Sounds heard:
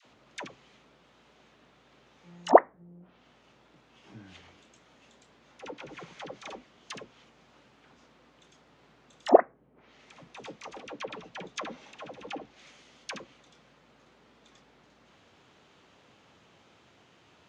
keyboard typing, phone ringing